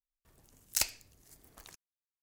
Pumpkin Guts Squish